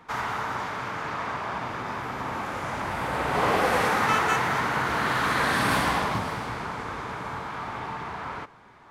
Recorded on a bridge crossing a highway (Autobahn) with a Zoom H2n (x/y + M/S).